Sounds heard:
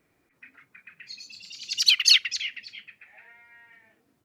bird, wild animals, animal